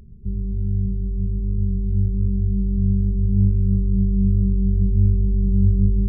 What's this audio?
I was fooling around with binaural beats and then things got weird. The sound is layered with several octaves of G and G flat.